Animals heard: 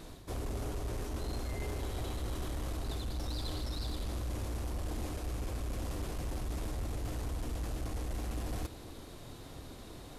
Black-capped Chickadee, Common Yellowthroat